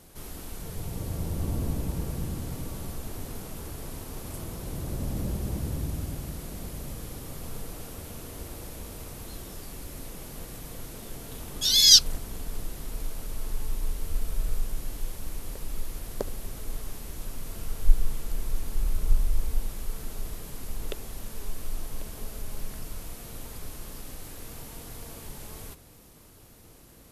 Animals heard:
Hawaii Amakihi